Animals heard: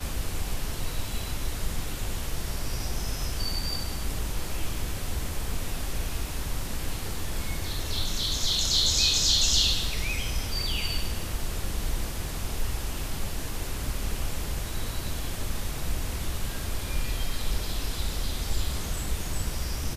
Black-throated Green Warbler, Blackburnian Warbler, Hermit Thrush, Ovenbird, Scarlet Tanager